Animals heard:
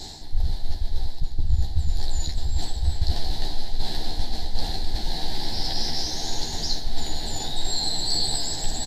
Black-throated Blue Warbler, Golden-crowned Kinglet, Northern Parula